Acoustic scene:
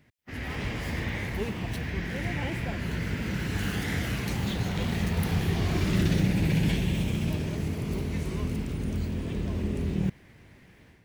street